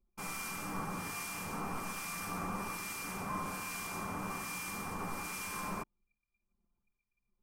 Condenser Pumps with Bell
Noise created by high-speed impellers that move hot water into condenser fountains at a cooling plant.
condenser, cooling, hum, humming, industrial, machine, machinery, mechanical, motor